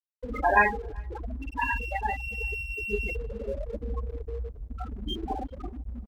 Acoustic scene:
restaurant